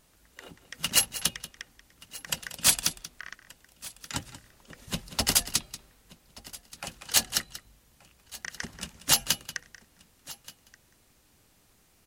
Seatbelt, In, A
Raw audio of a seatbelt in a car being buckled in numerous times.
An example of how you might credit is by putting this in the description/credits:
Buckle, Buckled, Car, Connect, Connected, In, On, Safety, Seatbelt, Vehicle